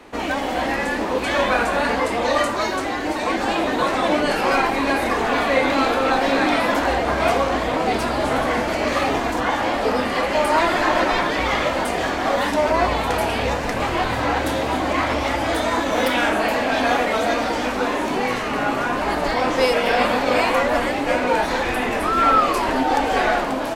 crowd int medium busy activity spanish voices municipal building waiting room hall1 Oaxaca, Mexico
spanish, Mexico, busy, voices, municipal, crowd, waiting, activity, room, medium, hall, Oaxaca, building, int